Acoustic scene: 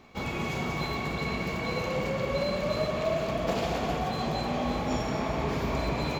subway station